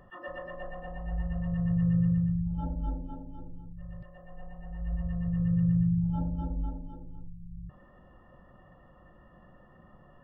PINCON Pauline 2015 2016 submarine
It's synthetic material. I had, first of all, want to realize noises of gulls. But as one goes along, my approach in changed and this spirit of submarine spaceship came to me.
To arrive at this result I generated a sound of 1000hz then in the course of its reading I varied it with 200hz. Afterward I slowed down at the most the speed, used just a little of réverb. Cut the sound in two to play with the overlapping. I then changed the tempo both so that two different noises get on. To end I added some echo.
Typologie selon Schaeffer:
Continu Complexe
Son cannelés.
Timbre: Terne, synthétique.
Grain: Tendance sinusoïdale mais non lisse.
Pas de vibrato.
Dynamique: Douce et graduelle.
Variation serpentine
Site
mystery, paranormal, sci-fi, soundeffect, space, spaceship, submarine, underwater